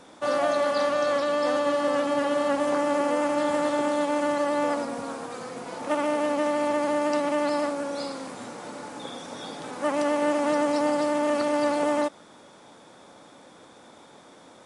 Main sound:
insect buzz